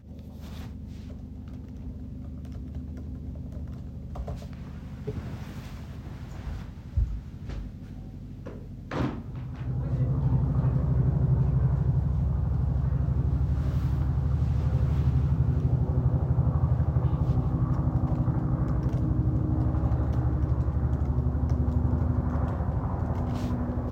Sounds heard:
footsteps, keyboard typing, window open close